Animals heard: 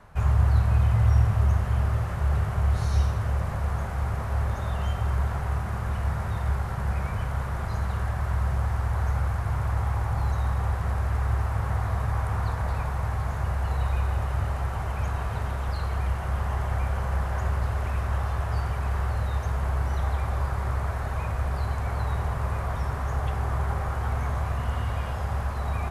Gray Catbird, Northern Flicker, Red-winged Blackbird, Wood Thrush